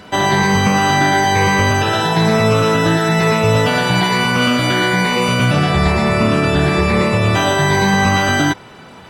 Happy Loop #3
A happy loop made in FL Studio.
2021.
arpeggio, bass, beat, chord, church, electronic, happy, inspired, loop, music, notes, organ, pipe, reverb, synth, synthesizer